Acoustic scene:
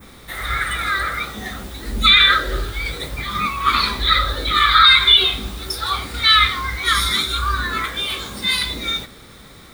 residential area